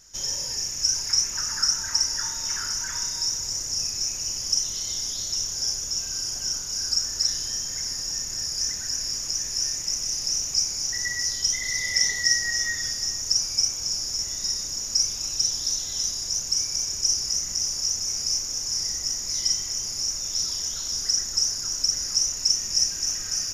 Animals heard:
Black-capped Becard, Black-faced Antthrush, Buff-breasted Wren, Collared Trogon, Dusky-capped Greenlet, Hauxwell's Thrush, Plumbeous Pigeon, Thrush-like Wren, Wing-barred Piprites, Yellow-margined Flycatcher